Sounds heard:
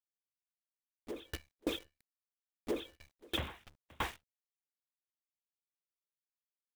whoosh and swoosh and swish